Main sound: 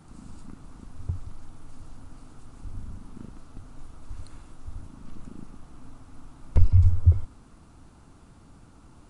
cat meow